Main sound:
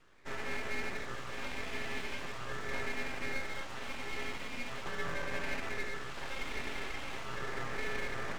slide rail